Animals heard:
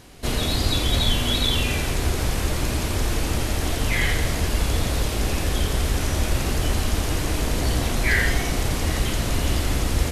Veery